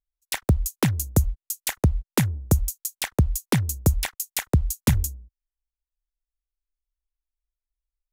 A wheaky drum loop perfect for modern zouk music. Made with FL Studio (89 BPM).